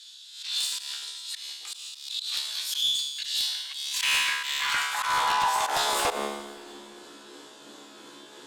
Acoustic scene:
kitchen